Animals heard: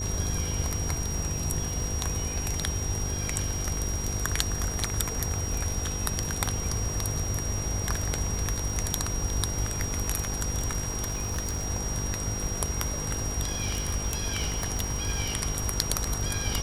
Blue Jay